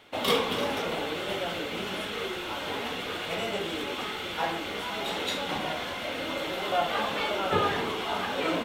Gwangju Starbucks Ambience 2
Foley recording of ambiance in a Starbucks in Gwangju, South Korea. Mostly comprised of people talking (Korean) and normal espresso making sounds.